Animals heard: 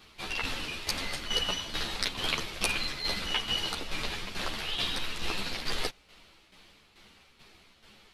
Iiwi